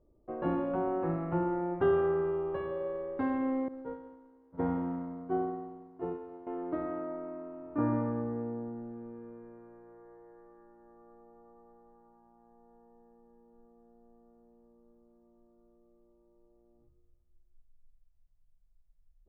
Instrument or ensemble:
solo piano